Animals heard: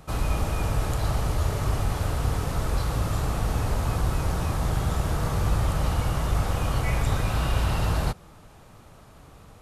Red-winged Blackbird, Tufted Titmouse